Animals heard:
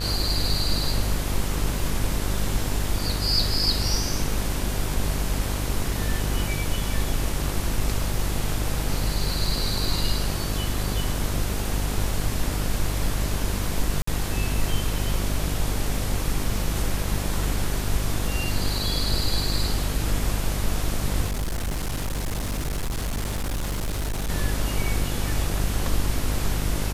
Black-throated Blue Warbler, Hermit Thrush, Pine Warbler